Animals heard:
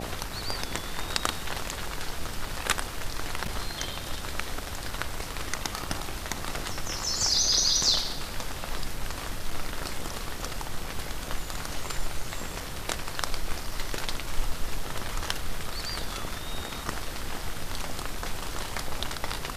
Blackburnian Warbler, Chestnut-sided Warbler, Eastern Wood pewee, Wood Thrush